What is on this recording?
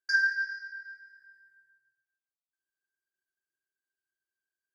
bbsphit08HP*waterdrop02#1
Large metal bowl struck with a spatula, highpass filtered and convolved with a waterdrop
hit, metal-bowl, waterdrop